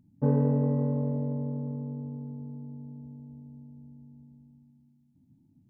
A large metal pot suspended by a string is hit on the bottom with a dampened mallet, producing a resonant tone with a slight buzzy quality. (Recorded with a stereo pair of AKG C414 XLII microphones)
clang, gong, hit, impact, metal, metallic, percussion, pot, steel